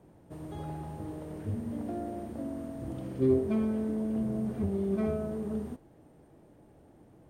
jazz street musicians
Three musicians playing a jazz tune on a cafe terrace in the streets of Cologne. Sony ECM-MS907, Marantz PMD671.
guitar, street-music, cafe, saxophone, jazz, bass